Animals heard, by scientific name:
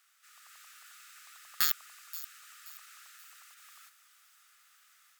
Poecilimon zimmeri